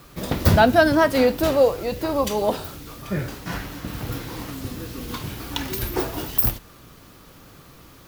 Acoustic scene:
restaurant